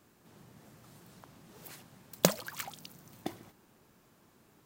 Rock In Water Splash-Plop 2
Throwing rocks into the calm river water.
Early morning, February 21 near Clark Fork River.